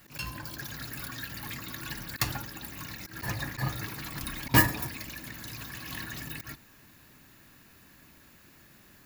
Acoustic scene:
kitchen